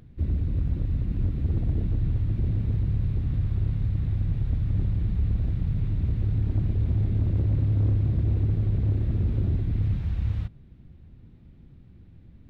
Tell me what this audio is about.
recorded with the RODE VIDEOMIC in the front ofa fan.
bass, claustrophobia, pressure